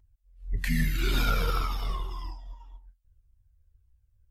Monster Growl 01
The growl of a monster.
growl, zombie, scary, horror, monster, creepy